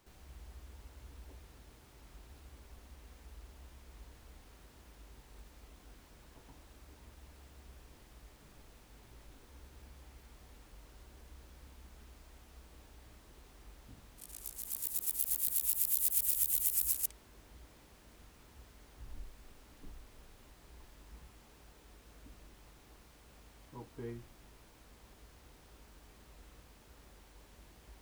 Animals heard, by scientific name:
Chorthippus corsicus